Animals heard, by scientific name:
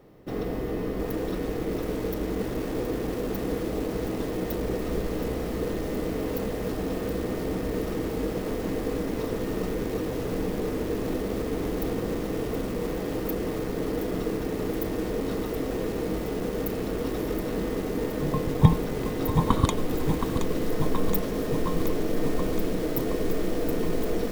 Leptophyes punctatissima